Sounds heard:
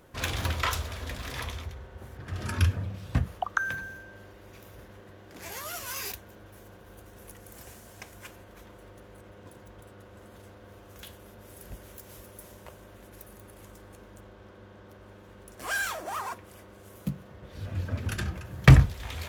phone ringing, wardrobe drawer open close